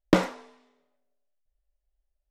These are samples of the horrible cheap 1950s 14x4" snare drum that I bought off a garage sale for $5 bucks. I was phase-checking some Lawson L251 mics with M7 capsules when I captured these samples. The preamp was NPNG and all sources were recorded flat into Pro Tools via Frontier Design Group converters. Samples were processed in Cool Edit Pro.